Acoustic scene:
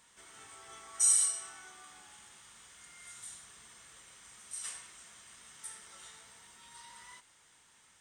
cafe